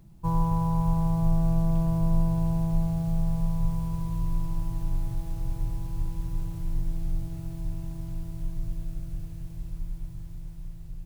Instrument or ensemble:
grand piano